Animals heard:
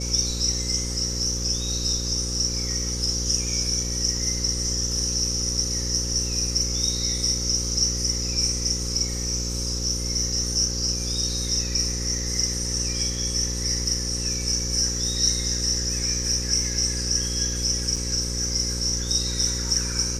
Black-faced Antthrush, Buff-throated Woodcreeper, Hauxwell's Thrush, Piratic Flycatcher, Thrush-like Wren